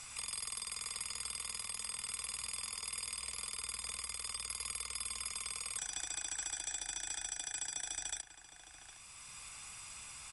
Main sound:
alarm